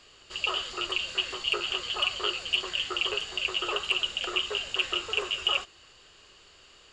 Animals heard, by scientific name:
Boana faber, Elachistocleis bicolor, Physalaemus cuvieri, Sphaenorhynchus surdus